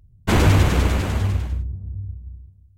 A chiptune explosion made as a game over sound.
bang, boom, chiptune, dead, death, explode, explosion, game, game-over, video-game, videogame